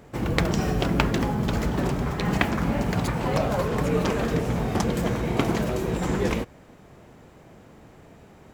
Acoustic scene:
subway station